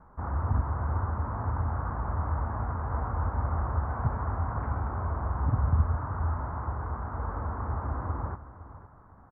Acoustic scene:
park